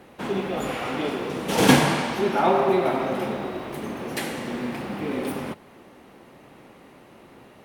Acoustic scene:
subway station